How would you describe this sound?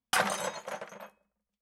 Trashy Smash
breaking a piece of rejected handmade pottery with a hammer into a plastic bucket.